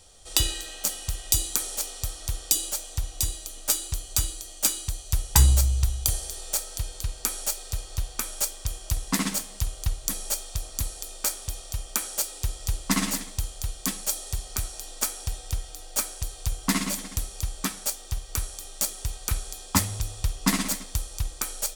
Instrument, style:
drum kit, latin